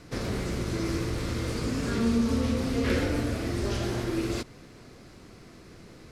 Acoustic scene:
cafe